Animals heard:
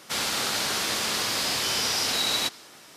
Black-throated Green Warbler, Hermit Thrush